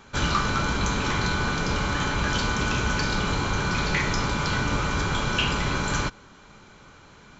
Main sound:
pump